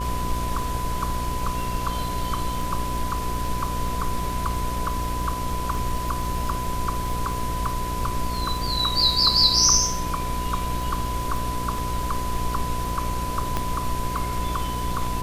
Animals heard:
Black-throated Blue Warbler, Eastern Chipmunk, Hermit Thrush